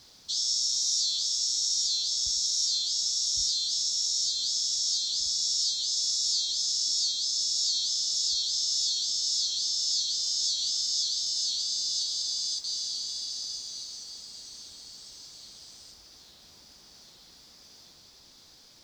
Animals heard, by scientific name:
Neotibicen pruinosus